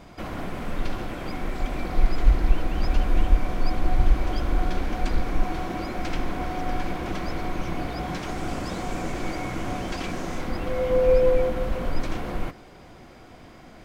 04 ambient castell
ambient, field-recording, ambiance, wood, mountain